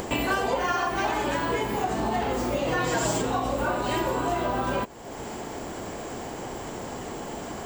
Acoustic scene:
cafe